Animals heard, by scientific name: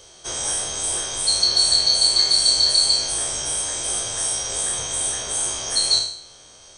Leptodactylus notoaktites